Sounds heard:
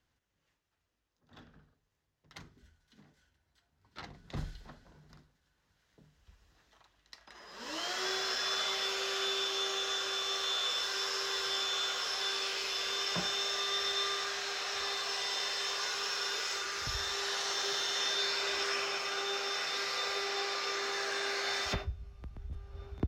vacuum cleaner, window open close